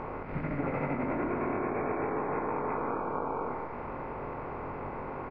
A self-made evil laughter of a fictional monster/hound I ever had a nightmare about.